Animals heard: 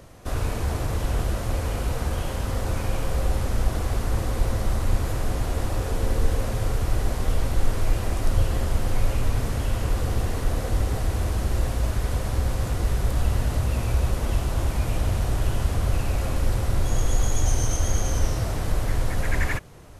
Downy Woodpecker, Red-bellied Woodpecker